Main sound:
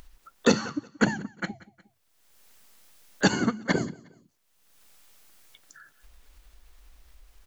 cough